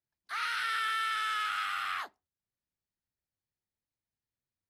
A sample horror-scream sound.
terror, scream, 666moviescreams, film, scary, horror